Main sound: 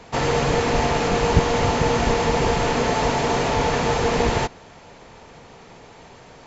fan